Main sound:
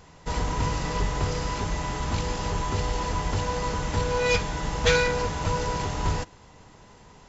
slide rail